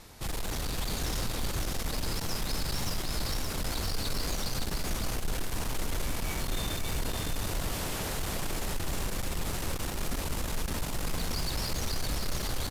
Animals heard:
Canada Warbler, Common Yellowthroat, Golden-crowned Kinglet, Hermit Thrush, Magnolia Warbler